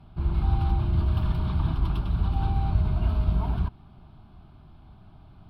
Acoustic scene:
bus